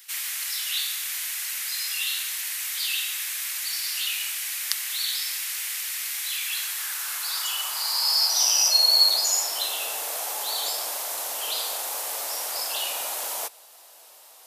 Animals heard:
Black-throated Green Warbler, Red-eyed Vireo